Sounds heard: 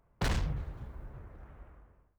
explosion